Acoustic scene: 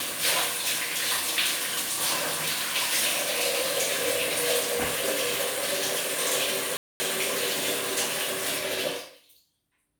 restroom